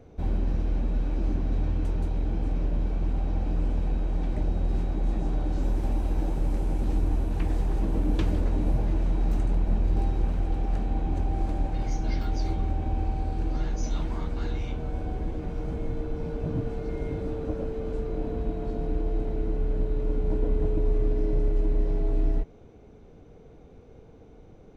S-Bahn - Ring - Prenzlauer Allee
Ambience recorded in the S-Bahn "Ring" around the station Prenzlauer Allee, Berlin
Ring, field-recording, german, s-bahn, Berlin, suburban-train, Prenzlauer-Allee, ambience